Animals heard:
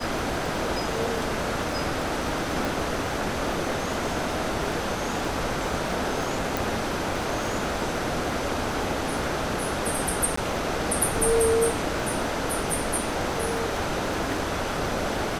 Buff-throated Saltator, White-tipped Dove, unidentified bird